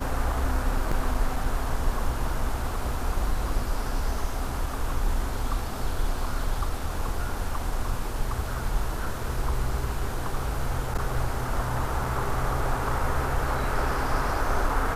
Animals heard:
Black-throated Blue Warbler